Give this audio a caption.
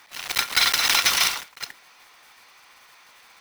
Chain pulled from a chain pulley.